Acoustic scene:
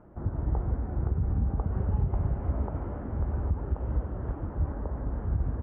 residential area